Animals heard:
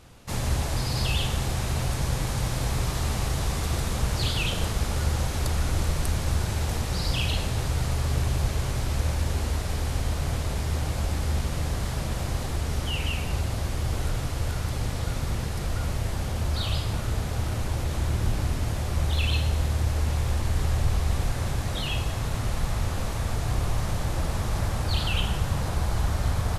Red-eyed Vireo